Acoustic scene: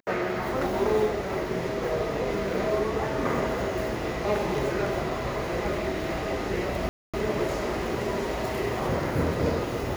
crowded indoor